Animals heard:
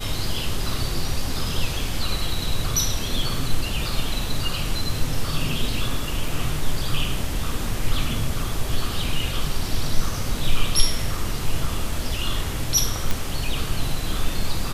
American Crow, Downy Woodpecker, Red-eyed Vireo, Winter Wren